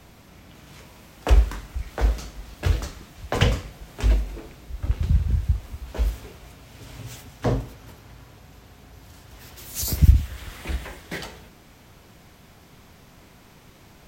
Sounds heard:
footsteps